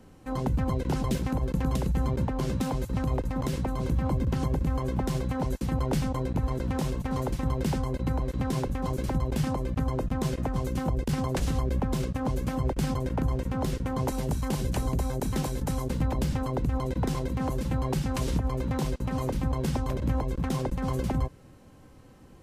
bomm boom
beat, hip, hop, rap, RB, sample, song, souldancediskostreet